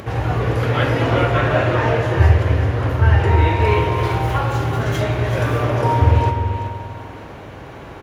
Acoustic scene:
cafe